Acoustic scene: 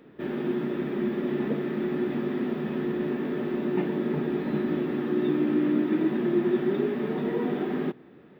subway